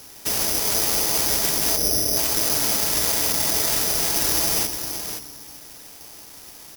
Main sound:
fan